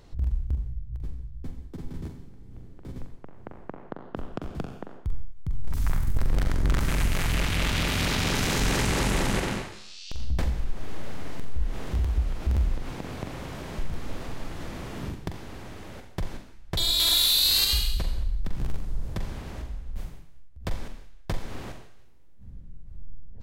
1st version of random patch 64
artificial, random